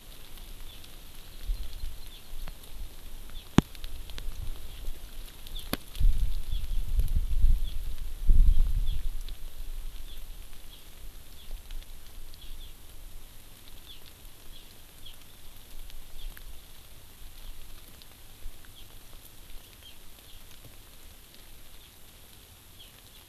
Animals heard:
Hawaii Amakihi